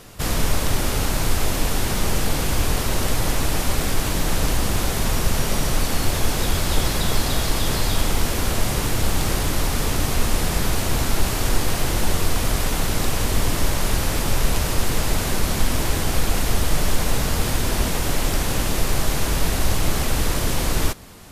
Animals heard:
Black-throated Green Warbler, Ovenbird